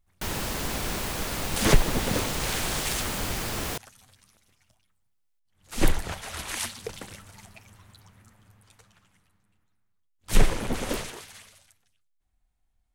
Water Splash Objects falling
Objects hitting the surface of water and causing a splash.Recorded with Minidisk, layered and mastered in Logic 7 Pro, EQ, Stereo Spreader and Sub Bass